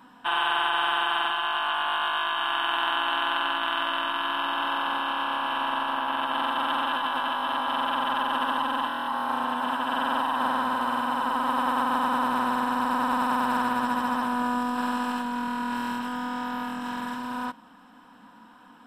Another sound made from a snippet of a human voice mangled in Cool Edit 96 to simulate a voice exploding through space naked.